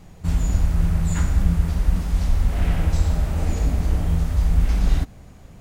A bit of a distant thunderstorm, recorded at the beginning of June, using a FEL preamp and Shure wl-183 microphones into an iriver ihp-120.
athmosphere, field-recording, thunder, thunderstorm